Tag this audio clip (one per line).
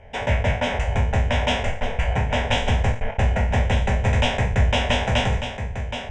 ambient
nes
snes